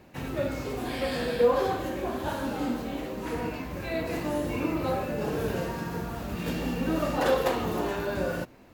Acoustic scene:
crowded indoor